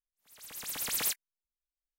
WARNING!buildup sine phaser
WARNING!!!LOUD!!! Sine buildup/rise made in Audacity with various effects applied. From a few years ago.
Loud, Phaser, Rise, Sine